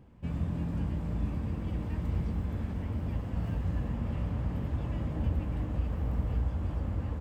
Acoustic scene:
bus